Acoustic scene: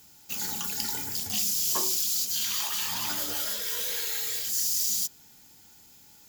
restroom